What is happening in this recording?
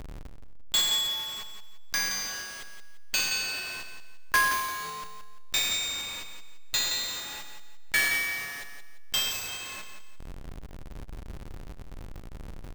The sound from two swords smacked together in the heat of the battle. Created with Image-Line's Ogun. No effects, each hit has a new tonespectra giving each hits new and fresh sounds. "Sword clanks 2" is a bit more deeper in it's timbre.